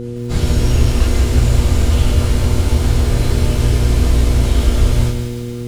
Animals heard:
Black-and-white Warbler, Red-eyed Vireo